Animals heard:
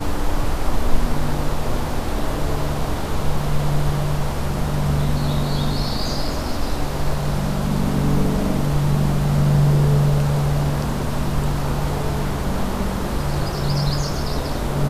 Black-throated Blue Warbler, Chestnut-sided Warbler